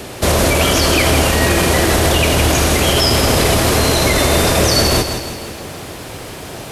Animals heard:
Gray Catbird